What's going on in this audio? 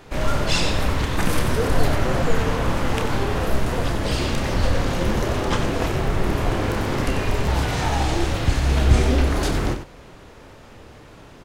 collab-20220426 ParcGuineuetaPlacaCentral Birds Water Dogs Kids Nice Complex
Urban Ambience Recording in collab with La Guineueta High School, Barcelona, April-May 2022. Using a Zoom H-1 Recorder.
Water, Kids, Dogs